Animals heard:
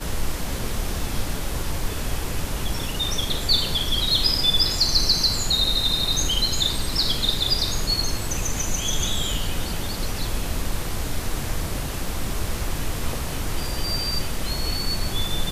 Magnolia Warbler, Olive-sided Flycatcher, White-throated Sparrow, Winter Wren